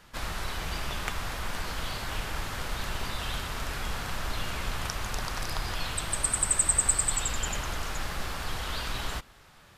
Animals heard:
Red-eyed Vireo, Unknown